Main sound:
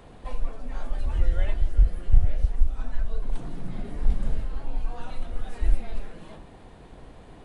speech